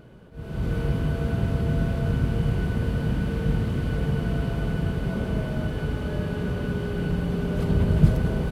Commercial plane landing ambience